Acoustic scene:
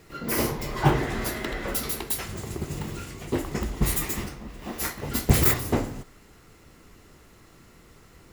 elevator